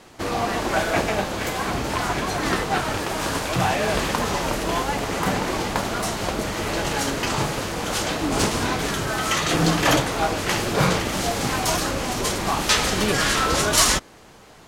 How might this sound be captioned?
Thailand Bangkok, Chinatown alley busy voices wok cooking metal carts pushed by
field-recording, cooking, Chinatown, busy, alley, Thailand, Bangkok